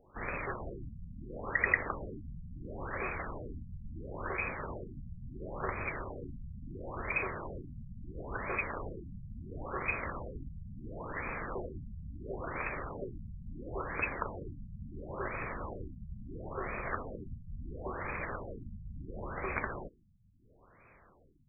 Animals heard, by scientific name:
Boana bischoffi, Boana faber, Sphaenorhynchus surdus